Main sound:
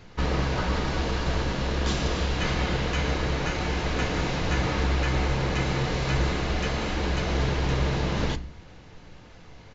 fan